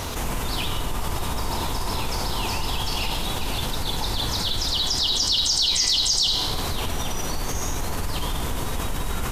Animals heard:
Black-throated Green Warbler, Ovenbird, Red-eyed Vireo, Scarlet Tanager, White-throated Sparrow